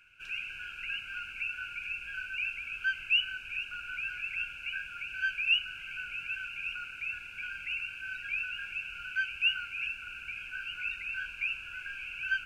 Stereo ambient field recording of coqui frogs calling in the evening in a eucalyptus forest on the Hamakua Coast of the Big Island of Hawaii, made using an SASS.
Coqui-Frogs, Forest, Frogs, Hawaii, SASS, Stereo, Tropical